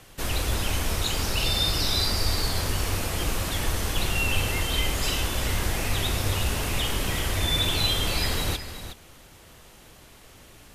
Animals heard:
Black-headed Grosbeak, Hermit Thrush, Orange-crowned Warbler